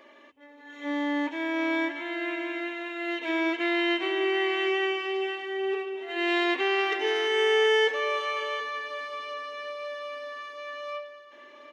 A sad violin lick
acoustic, sad, violin